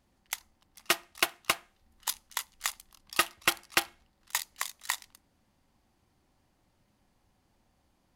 Mysounds HCP Naïg sweet&watch
This is one of the sounds producted by our class with objects of everyday life.